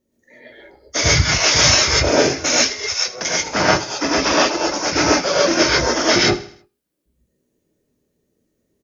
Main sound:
sniff